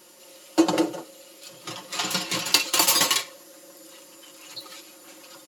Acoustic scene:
kitchen